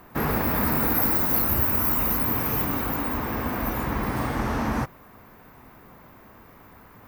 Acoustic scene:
street